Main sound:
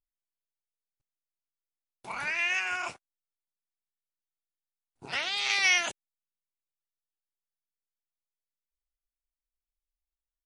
cat meow